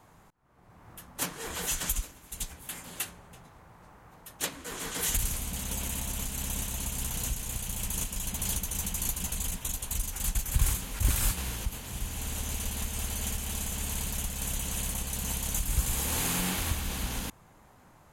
1970 VW Bug Engine Starting Sputtering 01
Using a Zoom H2n to record the sound of my 1970 VW Beetle as I started it.
motor, Bug, starter, old, Beetle, engine